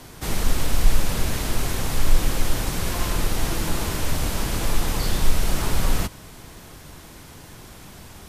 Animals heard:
Red-eyed Vireo